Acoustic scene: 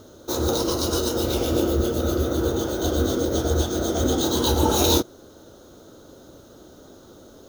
restroom